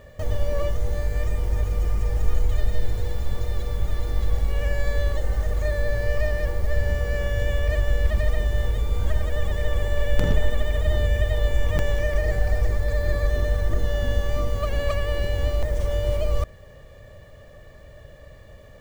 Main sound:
mosquito